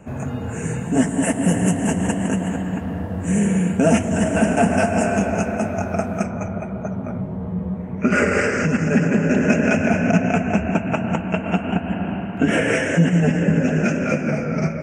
includes tracks from: